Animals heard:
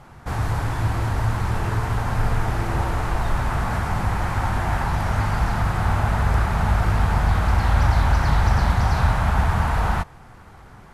Ovenbird